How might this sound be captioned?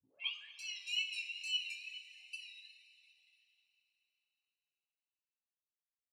Recording of a hand bell being rung. Good for old house pull-type bell etc
old-door-bell, school-bell, hand-bell